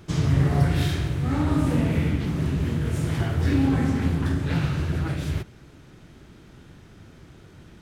AMBPubl people walking up and down an echoey spiral staircase TK SASSMKH8020
Quite a few people walking up the 164 spiral steps of the Astoria Column as I walk down. It is quite narrow, crowded, and dizzying.
Microphones: Sennheiser MKH 8020 in SASS
Recorder: Zaxcom Maxx
ambience, crowd, echo, field-recording, people, reverb, spooky, talking, voices